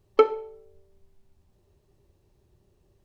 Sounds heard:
bowed string instrument, musical instrument, music